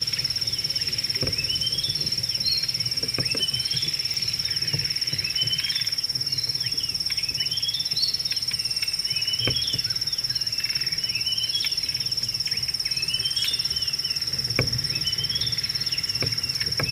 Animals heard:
Dideric Cuckoo, Red-backed Scrub-Robin